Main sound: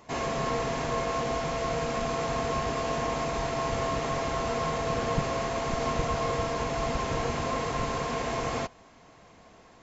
fan